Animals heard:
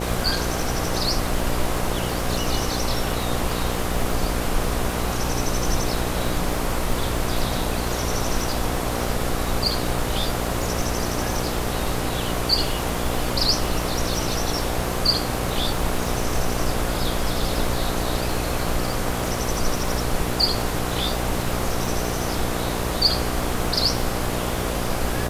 Dusky Flycatcher, Green-tailed Towhee, MacGillivray's Warbler, Mountain Chickadee, Mountain Quail, Yellow-rumped Warbler